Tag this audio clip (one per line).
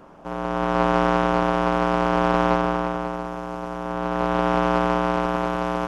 hum
transformer
electromagnetic
electric